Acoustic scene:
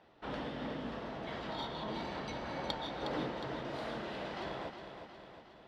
restaurant